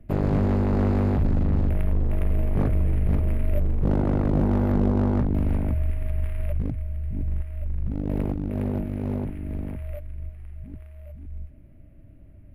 Scifi Synth Drone 302
From series of scifi effects and drones recorded live with Arturia Microbrute, Casio SK-1, Roland SP-404 and Boss SP-202. This set is inspired by my scifi story in progress, "The Movers"
arturia, casio, drone, dronesound, microbrute, noise, roland, sk-1, sp-202, sp-404, synthesizer